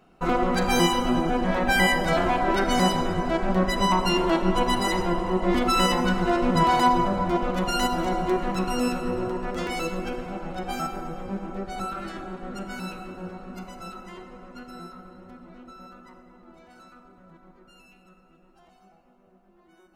Cello b1 124 seq
A synthesised cello sequence - made in response to a request from user DarkSunlight